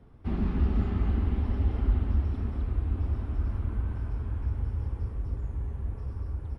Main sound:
airplane